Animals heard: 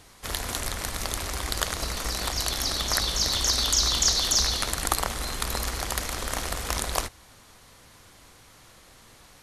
Ovenbird, unidentified bird